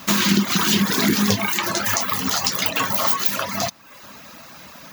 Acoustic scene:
restroom